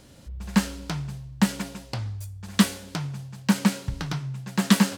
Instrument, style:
drum kit, rock